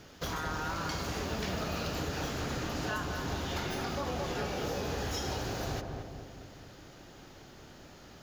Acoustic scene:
crowded indoor